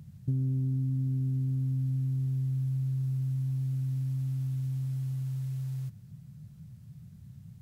Tape Bass 13
Lo-fi tape samples at your disposal.